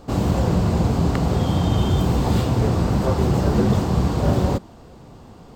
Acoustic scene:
subway